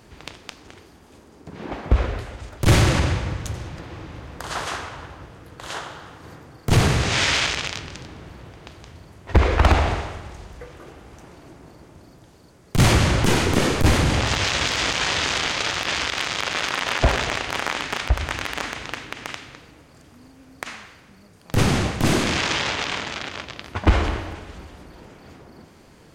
FireWorks PortCarbon2004 FSP4816
This recording was made in the parking lot of a church. On the other side of a line of trees was the launch pad for the towns fire work show. The mic is angled at the sky. Along with the big round booms and flat smacky booms you can also make out the swish as rockets swirl through the air. In between booms, whistles and fizzles you you can also hear the sound of the debris from the cardboard shells falling around me. Sometimes they were on fire, though you can't hear that quality in the audio. It's good for fireworks and is pretty easy to EQ for more of a distant quality. I find it's more fun using it to sweeten weapons. The full recording is 29 minutes.